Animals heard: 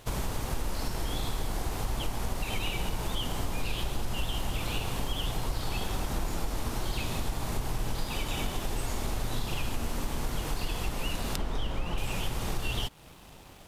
Red-eyed Vireo, Scarlet Tanager